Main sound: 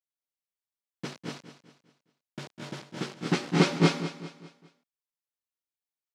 drums